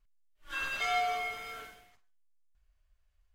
ElevatorChime.ThePrisoner(UK)
This is the arrival chime for an elevator in Japan. I believe it is very similar if not identical to one of the sound effects from the UK TV series "The Prisoner".
Recorded on SONY UX-80. Built-in stereo mics. Amplified. Leading and trailing silence forced. Audacity.